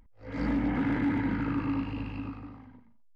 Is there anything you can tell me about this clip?
Roar of Mallan-Gong - giant monster platypus.
Mixed from the bear roar and didgeridoo sound.